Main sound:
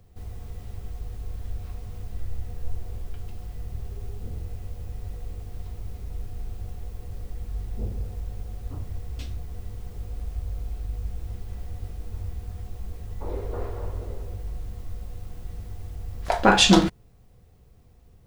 mosquito